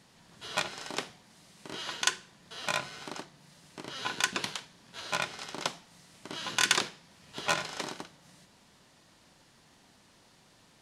An old rocking chair in movement on the wooden floor of an apartment in Montreal.